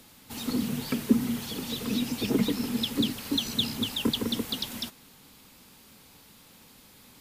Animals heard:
Scarlet-chested Sunbird